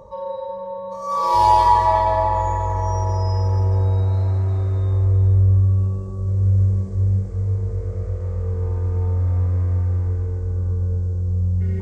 Haunted Water
A short abstract soundscape with melodic elements, produced by processing acoustic sounds recorded live in Kontakt and subsequently manipulated in an audio editor.
abstract, bowed, electronic, metallic, moody, processed, resonant